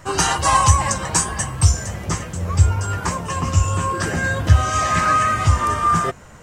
These are some sounds of aircraft during the Kecskemét International Airshow in Hungary. Recorded by SONY stereo dictaphone.
thunder, sonic, boom, airshow, plane, jet, explosion, shockwave, aeroplane